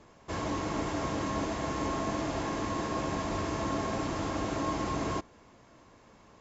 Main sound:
fan